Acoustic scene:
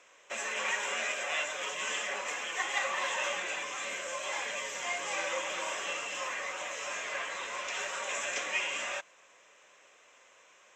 crowded indoor